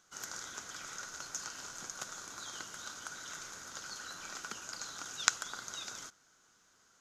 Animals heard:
Apapane